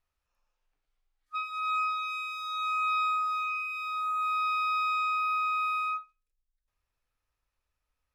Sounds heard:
wind instrument and woodwind instrument, musical instrument, music